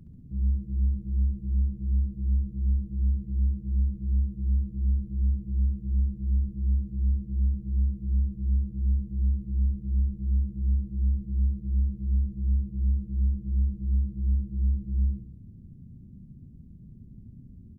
system 100 drones 12
A series of drone sounds created using a Roland System 100 modular synth. Lots of deep roaring bass.
ambience, analog-synthesis, background, bass, bass-drone, deep, drone, low, modular-synth, oscillator, Roland-System-100, synthesizer, vintage-synth